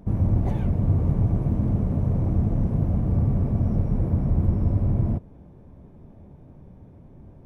Plane Landing
A very clean recording (no recognizable voices) of the moment a 737 comes in for a landing at Raleigh-Durham International Airport (RDU). You will hear the sound in flight, the landing gear go down, touchdown, and the airplane begin to taxi back to the terminal. At the very MOMENT the flight attendant keys her microphone, I cut the recording. This keeps you legally safe to use this file.
NOTE: Touchdown is at about 55 seconds in...